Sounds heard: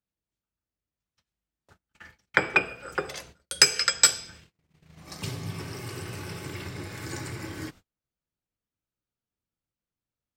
cutlery dishes, running water